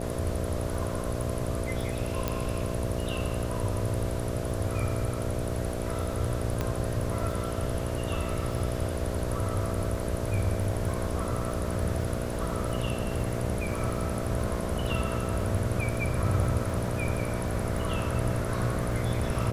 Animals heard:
Baltimore Oriole, Canada Goose